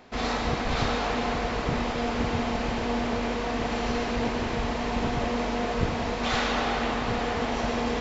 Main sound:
fan